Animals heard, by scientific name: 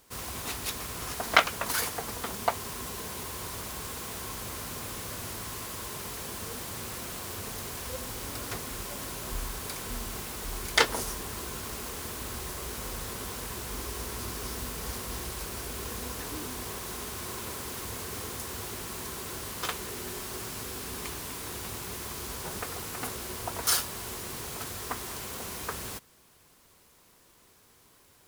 Roeseliana roeselii